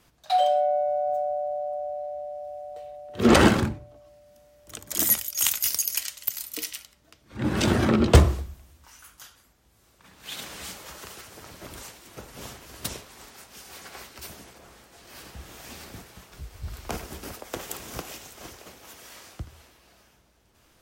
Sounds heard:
bell ringing, keychain, wardrobe drawer open close